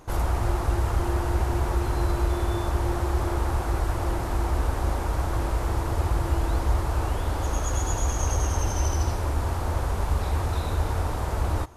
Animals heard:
Black-capped Chickadee, Downy Woodpecker, unidentified bird